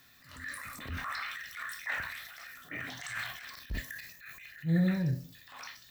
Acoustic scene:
restroom